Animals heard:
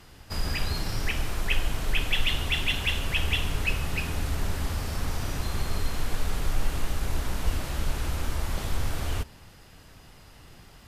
Black-throated Green Warbler, Scarlet Tanager